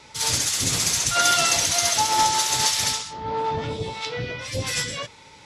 maquinas vs gavilan o paloma
la maquina vs el hombre
machine, music, abstract